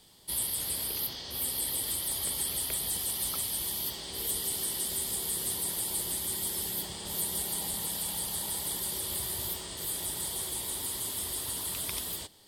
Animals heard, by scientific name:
Yoyetta regalis